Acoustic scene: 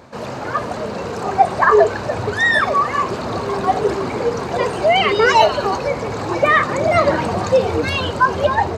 park